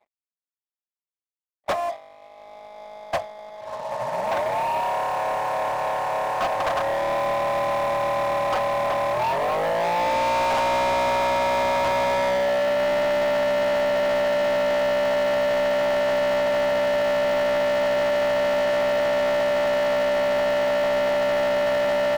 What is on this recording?
My Wii (which still works) is loud. I used a cheap contact mic on different points to get this recording.